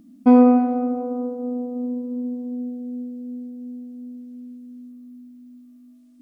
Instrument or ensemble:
dan tranh